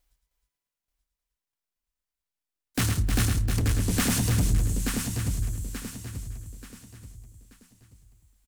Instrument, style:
drum kit, hiphop